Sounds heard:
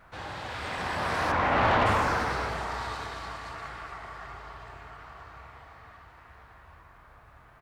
vehicle